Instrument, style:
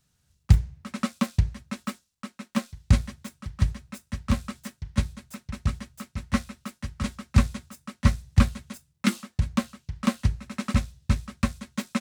drum kit, jazz